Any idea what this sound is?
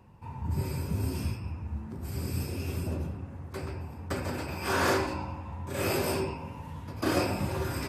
metal sounds2
scratching metal fence
scratch, metal, sounds